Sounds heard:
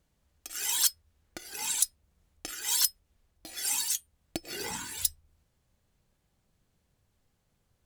cutlery and silverware, domestic sounds and home sounds